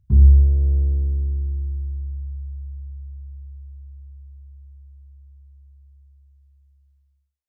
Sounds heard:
bowed string instrument, musical instrument, music